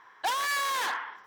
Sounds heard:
screaming, human voice